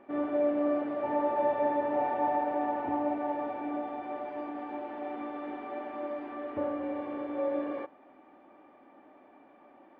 Emotional Music
Genre: Abandoned Land.
Track: 70/100
Emotional washed pads.
Pads, Drama, Emotional, Piano, Synth